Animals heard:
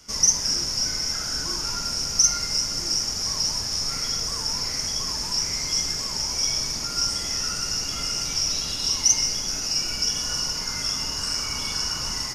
Dusky-capped Greenlet, Gray Antbird, Hauxwell's Thrush, Purple-throated Fruitcrow, Thrush-like Wren, White-throated Toucan